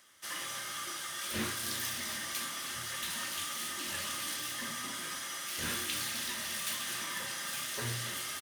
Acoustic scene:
restroom